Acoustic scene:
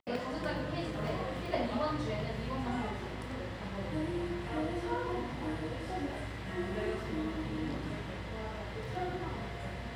cafe